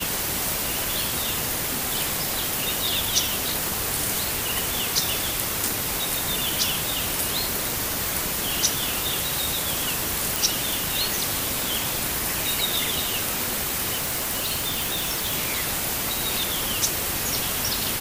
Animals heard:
Green-winged Pytilia